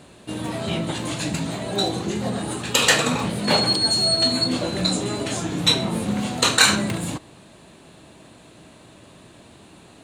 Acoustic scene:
restaurant